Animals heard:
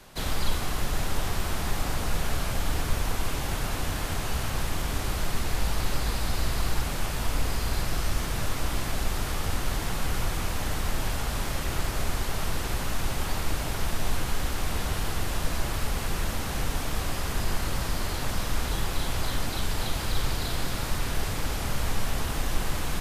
Black-throated Blue Warbler, Black-throated Green Warbler, Ovenbird, Pine Warbler